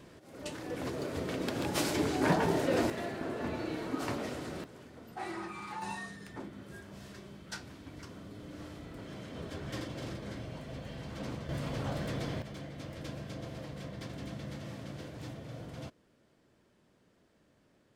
Elevator university1
Lomonosov Moscow State University
close, elevator, inside, machine, open, opening, russia